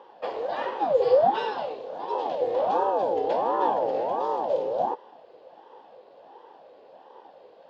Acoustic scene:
cafe